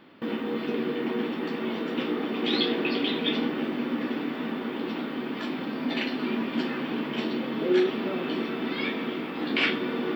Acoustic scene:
park